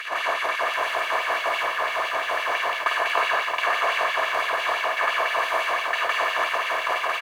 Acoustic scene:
restaurant